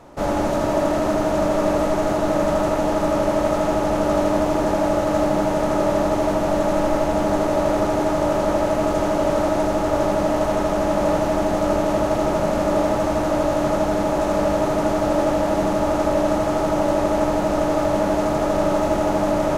INT TECHNICAL ROOM MECHANICAL SPIN
Recorded at -2 floor of hospital. Room with big building warming mashines.
int, mashines, mechanical, room, spin, technical